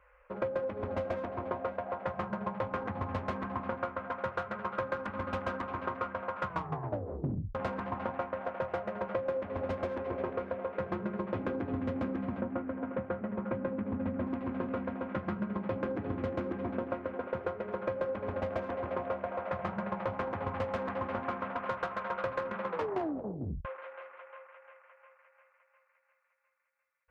Synth Loop 36 4 - (110 BPM)
This sound or sounds was created through the help of VST's, time shifting, parametric EQ, cutting, sampling, layering and many other methods of sound manipulation.
dub, electro, production, cool, Loop, sample, samples, music, smp, studio, dubstep, Synth, bass, fl